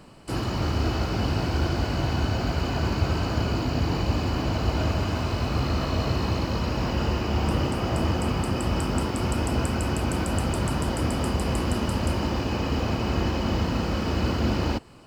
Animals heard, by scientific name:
Microcentrum rhombifolium